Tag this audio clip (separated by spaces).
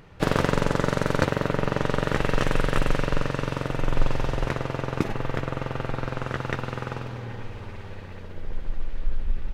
old engine leaving car motorcycle